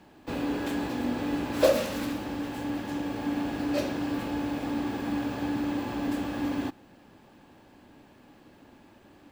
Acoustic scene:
cafe